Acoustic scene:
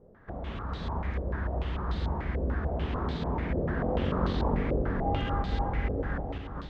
street